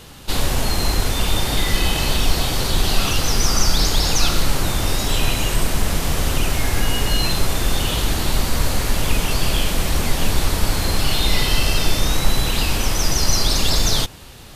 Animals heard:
Black-capped Chickadee, Black-throated Blue Warbler, Blackburnian Warbler, Chestnut-sided Warbler, Eastern Wood pewee, Ovenbird, Red-eyed Vireo, Wood Thrush